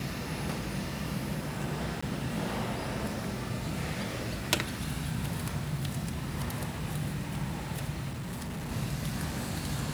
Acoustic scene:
residential area